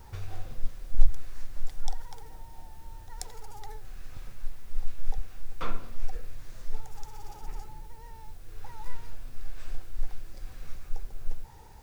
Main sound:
mosquito